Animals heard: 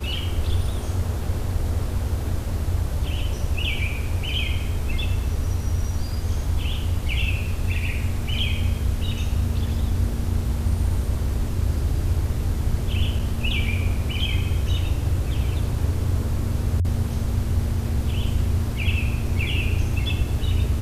American Robin, Black-throated Green Warbler